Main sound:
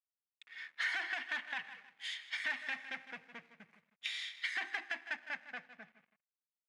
laughter